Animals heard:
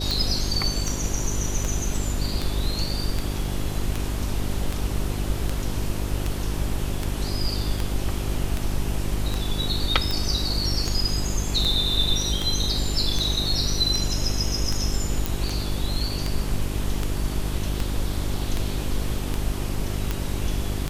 Eastern Wood pewee, Winter Wren